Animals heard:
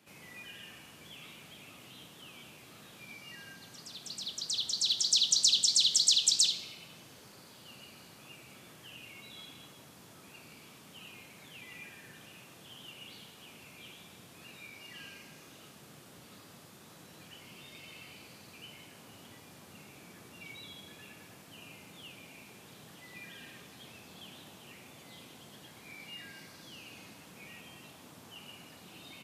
American Robin, Black-throated Blue Warbler, Dark-eyed Junco, Eastern Wood pewee, Ovenbird, Pine Warbler, Scarlet Tanager, Wood Thrush